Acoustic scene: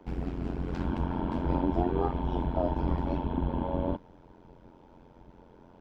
subway